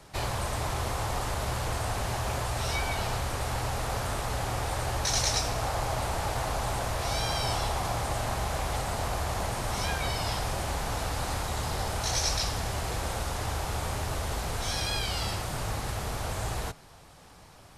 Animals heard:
Gray Catbird